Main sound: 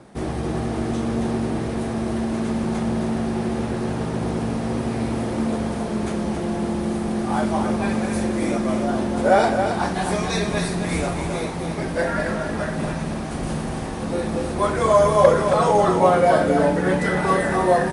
bus